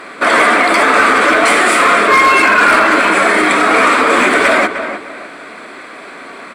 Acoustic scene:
restaurant